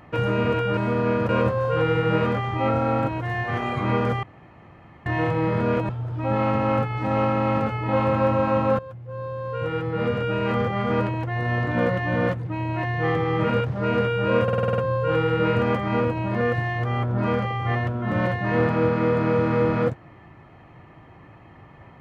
MM Project - 7 Oh Susanna
Musée Mécanique recording project - 7 Oh Susanna
"Early Hand Organ
One of the first music boxes and still in prefect operating condition. Electrified that you may enjoy hearing this very old instrument"
accordion, arcade, box, coin-operated, field-recording, Fishermans, game, hand, harmonica, machine, mechanical, Musee-Mecanique, museum, music, music-box, Oh, Oh-Susanna, old, old-time, organ, play, San-Francisco, song, squeeze, street-musician, Susanna, vintage, Wharf